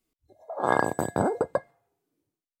20170101 Big Wine Bottle on Ceramic Floor 11
Big wine bottle on ceramic floor, recorded with Rode iXY.